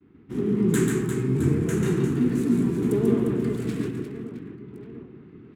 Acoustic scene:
crowded indoor